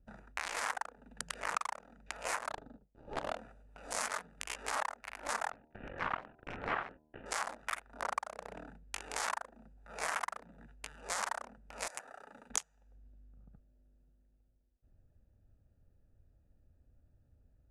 Elastic Zip sound ST
Weird sound made with a rubber band, sounds much alike a zip...
elastic, rubber-band